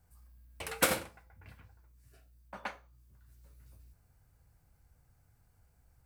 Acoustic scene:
kitchen